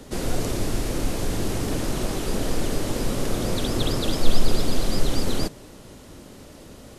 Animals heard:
Hawaii Amakihi